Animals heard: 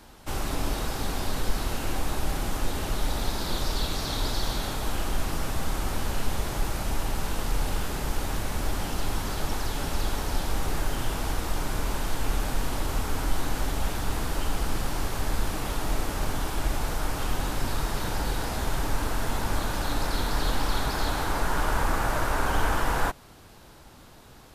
Ovenbird